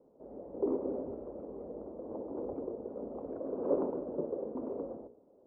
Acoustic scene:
residential area